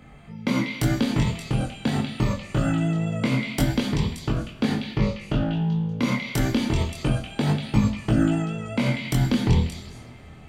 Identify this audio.
Hip-Hop Loop #2
A hip-hop/rap loop made in FL Studio.
2021.
beat, drums, funky